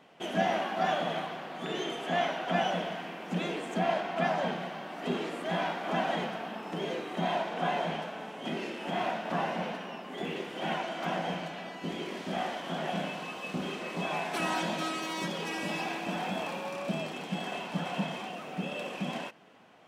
Crowd shouting "sí se puede" in downtown streets, huge reverb off skyscrapers. May Day immigrants rights demonstration in Chicago. Recorded with a mini-DV camcorder with an external Sennheiser MKE 300 directional electret condenser mic. Minimal processing: zero-aligned, normalized to -3.0 dB.
city, crowd, field-recording, human, political, voice